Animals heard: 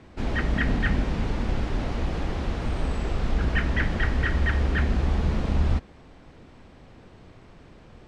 American Robin